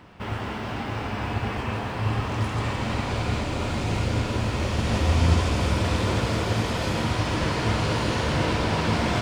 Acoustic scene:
residential area